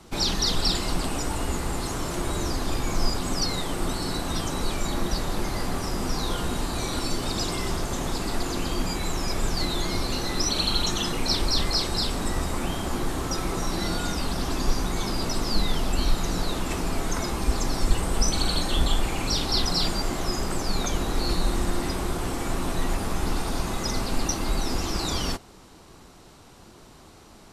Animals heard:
House Wren, Rufous-collared Sparrow